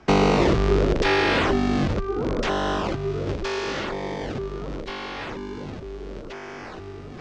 Glitch Pulse 125
A glitchy buzz synth